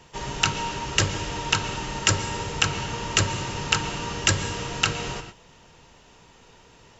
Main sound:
valve